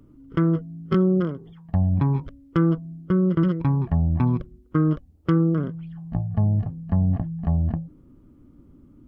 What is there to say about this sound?
Electric bass guitar loop 4 bpm 110
Thank you for listening and I hope you will use the bass loop well :-)